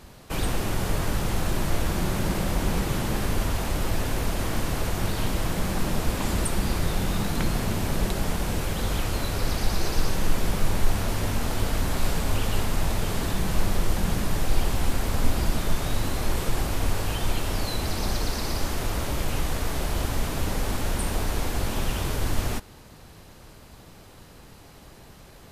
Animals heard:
Black-capped Chickadee, Black-throated Blue Warbler, Eastern Wood pewee